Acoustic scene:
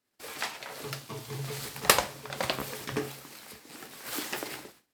elevator